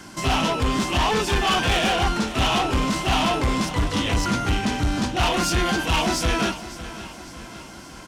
Flowers Flowers (goofy song)
A quirky weird song of dead people singing about flowers. Maybe good for a musical about zombies? ha! I did all the singing voices and also I created the music with my Yamaha keyboard. Mixed it on my roland vs-840
funny, goofy, humor, jolly, joy, laugh, laughter, short, song